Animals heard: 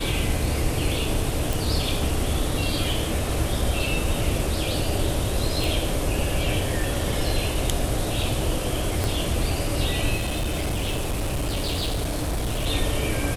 Red-eyed Vireo, Wood Thrush